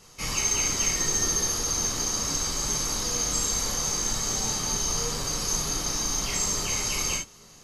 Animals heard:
Black-faced Antthrush, Gray-fronted Dove, White-winged Becard